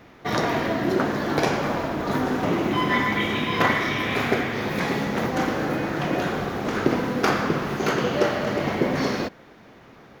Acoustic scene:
subway station